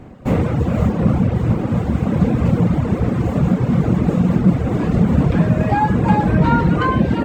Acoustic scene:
subway